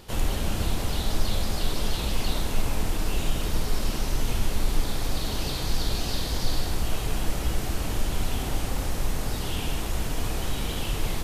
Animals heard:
Ovenbird, Red-eyed Vireo